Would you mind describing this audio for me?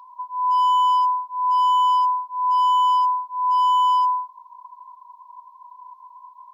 1000 Hz vs 1001 Hz
Just for fun, I put two tones on top of each other generated in Audacity. The first tone was 1000 Hz. The second tone was 1001 Hz. I put them on top of each other, and this was the result. The tones must be arguing with each other! (if I do 1000 Hz vs. 1000 Hz, the tone just gets louder) Interesting...